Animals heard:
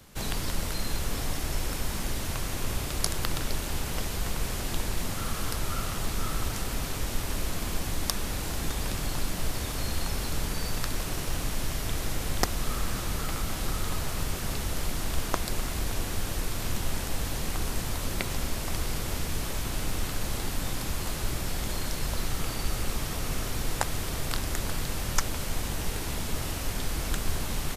American Crow, Winter Wren